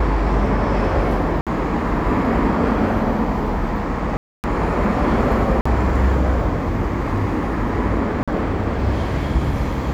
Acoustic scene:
street